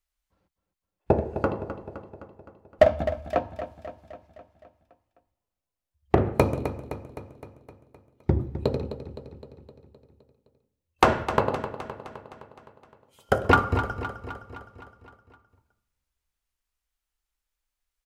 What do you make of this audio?
piece of wood thrown or dropped
Some pieces of wood being dropped or put down to a wooden floor several times.
Recorded with Oktava-102 microphone and Behringer UB1202 mixer desk.